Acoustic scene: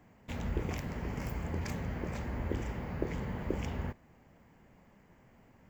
street